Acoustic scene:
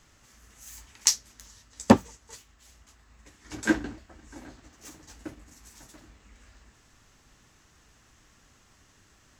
kitchen